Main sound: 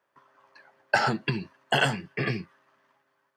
throat clearing